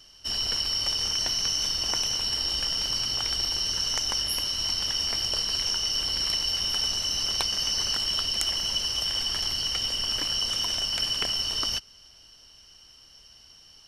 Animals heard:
White-eared Ground-Sparrow